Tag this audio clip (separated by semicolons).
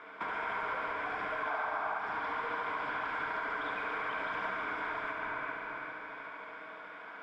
field-recording; nature; stream; water